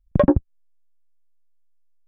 Scrolling Advancing Sound
UI sound effect. On an ongoing basis more will be added here
And I'll batch upload here every so often.
Advancing, Scrolling